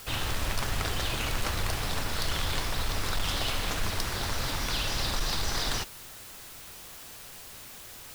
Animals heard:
Ovenbird, Red-eyed Vireo